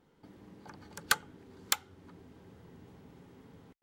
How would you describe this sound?
light on-pull string click
turning on a light with a pull string switch
click, light-switch, pull-string